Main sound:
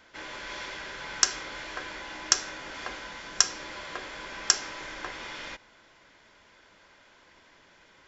valve